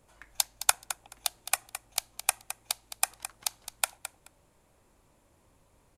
light switch 2
January2013, Germany, Essen, SonicSnaps